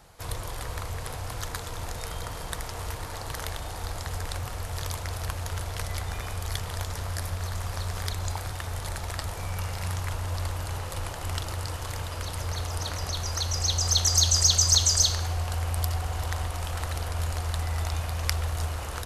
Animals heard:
Ovenbird, Wood Thrush